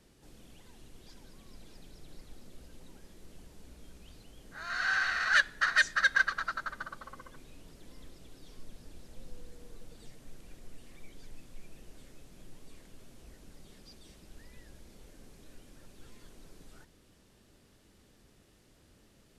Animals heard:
Chinese Hwamei, Erckel's Francolin, Hawaii Amakihi